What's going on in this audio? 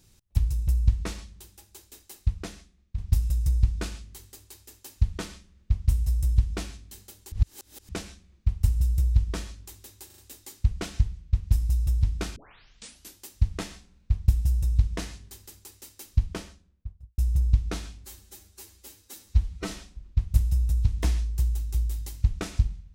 mLoops #9 174 BPM
A bunch of drum loops mixed with compression and EQ. Good for Hip-Hop.
Compressed, EQ, Electronic, Hip